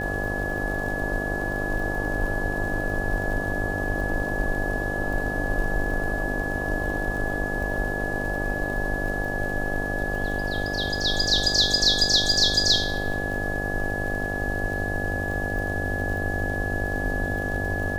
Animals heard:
Ovenbird